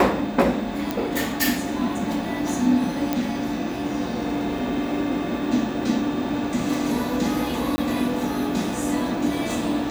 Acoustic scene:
cafe